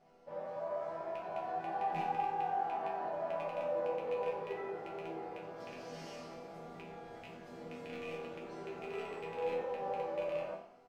Taipei air raid sirens
Standard bi-annual Taipei air raid drill at 2:00 in the afternoon. All citizens are required to get off the streets & stay indoors until the all-clear signal sounds 30 minutes later.
field-recording, raw